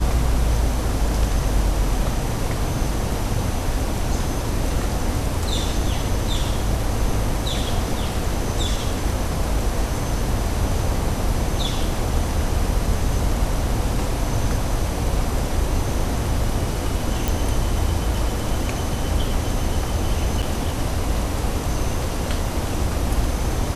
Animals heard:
Boat-billed Flycatcher